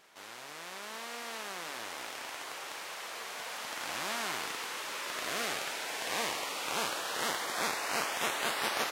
This is a so called "whoosh-effect" which is often used in electronic music. Originally it´s a 6-bars sample at 130
It´s a sample from my sample pack "whoosh sfx", most of these samples are made with synthesizers, others are sounds i recorded.